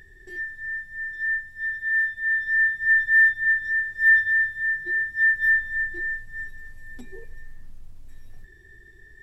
Crystal Bowl A4 1
Rubbing a slightly wet crystal bowl. Tuned in A4. Esfregando a taça de cristal umedecida. Afinada em A4.
crystal, glass, bowl, vidro